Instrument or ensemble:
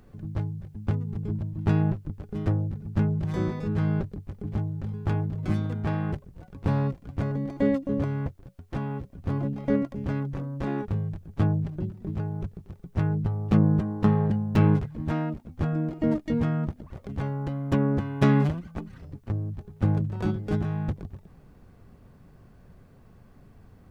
acoustic guitar